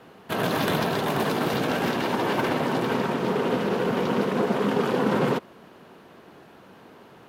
Recorded this inside a car. An attempt to record a car wash. Recorded with an iPhone using Voice Memos.
car, wash, auto, clean, cleaning, brush